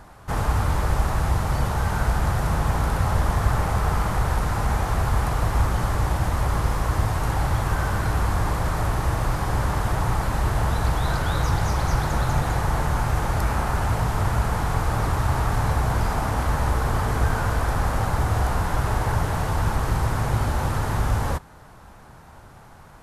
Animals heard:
American Goldfinch